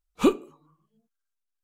VOC Male Jump 02
A male voice (me) grunting while executing a jump. Recorded during a game jam.
breath, grunt, male, vocal, voice